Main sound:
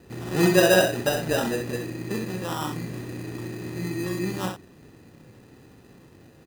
speech